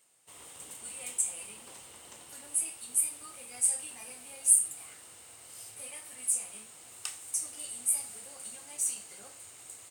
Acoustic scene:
subway